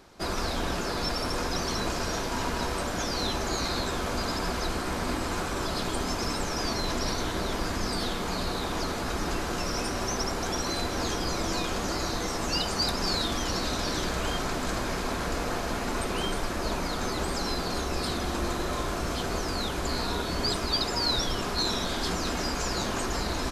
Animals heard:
Rufous-collared Sparrow